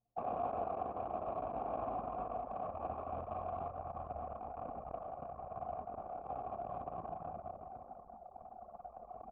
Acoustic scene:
street